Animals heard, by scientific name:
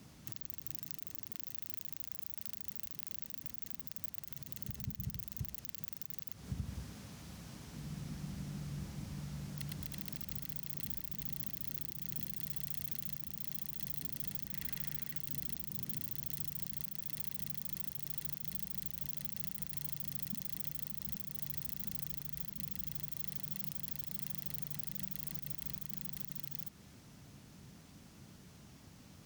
Odontura glabricauda